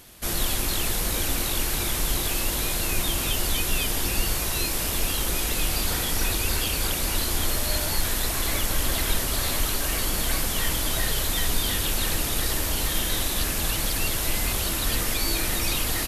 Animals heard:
Chinese Hwamei, Erckel's Francolin, Eurasian Skylark